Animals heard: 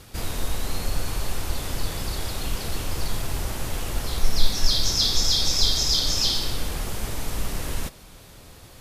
Eastern Wood pewee, Ovenbird, Red-eyed Vireo